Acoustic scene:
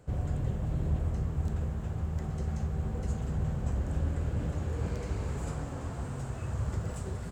bus